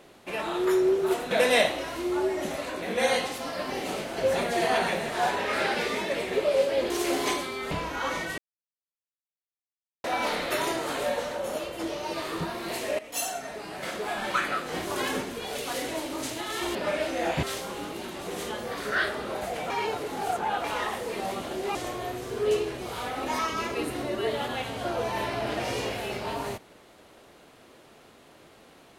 -05 SE 4CH ATMO DELHI busy south indian restaurant
Atmosphere from a busy south Indian restaurant, probably somewhere near Connaught Place.
Recorded with ZoomH2n